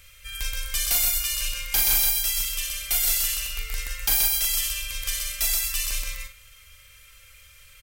broken music
This was made using pinkyfinger's piano notes, arranged into music and highly edited in lexis audio editor.
Ambiance, Broken